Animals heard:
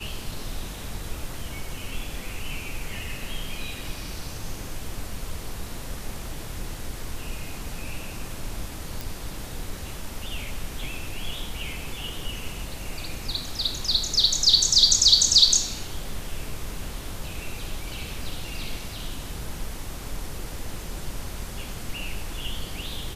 American Robin, Black-throated Blue Warbler, Ovenbird, Rose-breasted Grosbeak, Scarlet Tanager